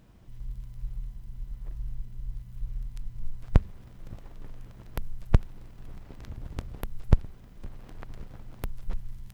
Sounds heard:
crackle